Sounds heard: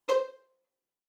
bowed string instrument, musical instrument, music